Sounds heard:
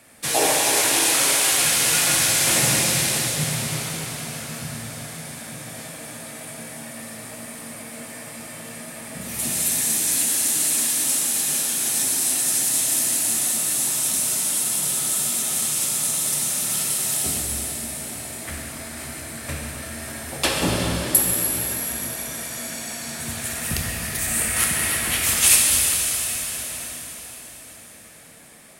footsteps, running water, toilet flushing, window open close